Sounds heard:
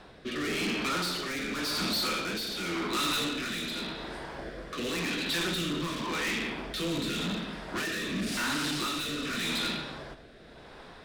train, rail transport, vehicle